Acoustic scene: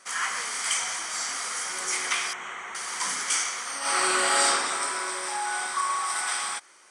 cafe